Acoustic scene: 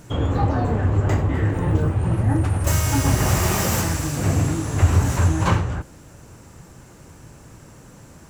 bus